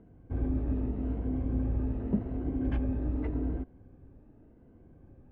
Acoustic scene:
bus